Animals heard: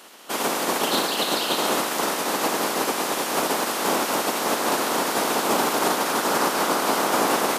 Mourning Warbler